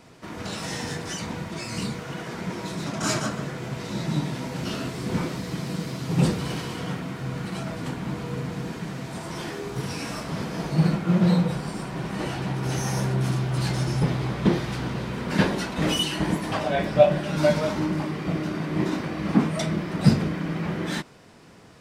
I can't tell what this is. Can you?
sydney train
The sound of a train travelling to penrith I think, I recorded it on an IPod Touch so the quality is pretty cheap but it does the job.
australia, background, creaking, metal, noise, penrith, sound, sydney, train